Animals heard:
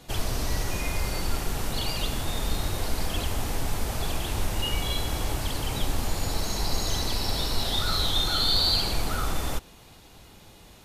American Crow, Black-throated Blue Warbler, Brown Creeper, Eastern Wood pewee, Pine Warbler, Red-eyed Vireo, Wood Thrush